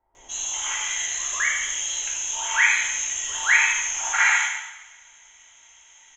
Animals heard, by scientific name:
Boana raniceps, Leptodactylus fuscus, Scinax fuscovarius